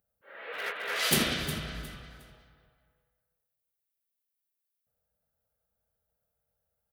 Skewer Slam is a combination of my knife sharpening sounds and metallic impacts/wobblers (some not yet uploaded here!) to create a sesnsation of something big, intense and lethal coming towards whoever it either find offensive or is ambulatory.
As a personal note; the distortion you hear is not because of clipping in the initial recording but because of the higher acoutistic resonance and limiters applied which will not sound like this when downloaded.